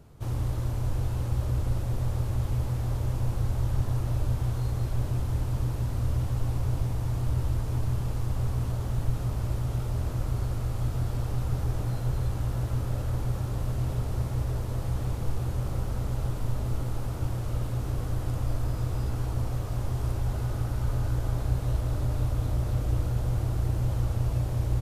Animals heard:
Black-throated Green Warbler, Golden-crowned Kinglet